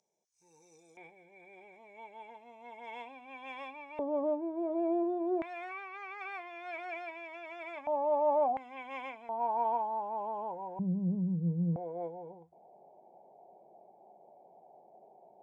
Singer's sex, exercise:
male, scales